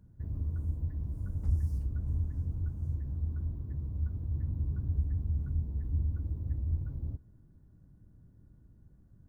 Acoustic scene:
car